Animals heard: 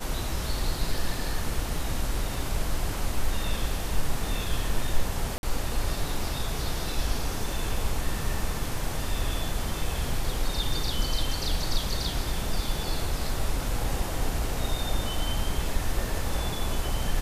American Goldfinch, Black-capped Chickadee, Blue Jay, Northern Parula, Ovenbird